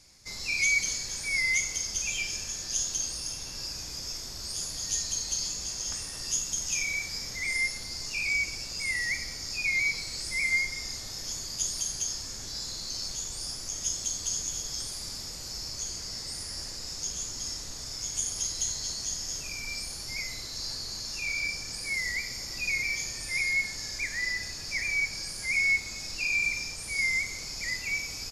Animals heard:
Elegant Woodcreeper, Hauxwell's Thrush, Little Tinamou, unidentified bird